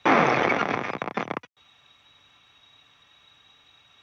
Please refer to the first sample in the sample pack for a description of how the samples were created.I went back to the first sound obtained from the amp with no other effects or processing.The digital glitch type of sound was asking to be put through a bitcrusher plug-in...So here it is.